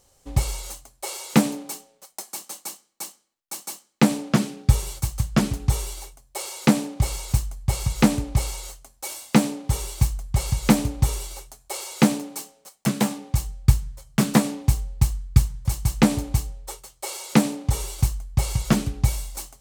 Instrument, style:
drum kit, hiphop